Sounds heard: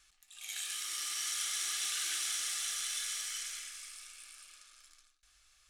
rattle (instrument), percussion, musical instrument, music